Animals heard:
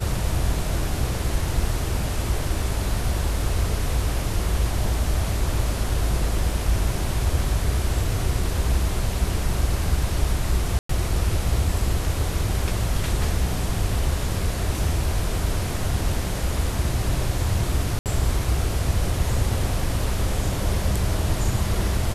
unidentified bird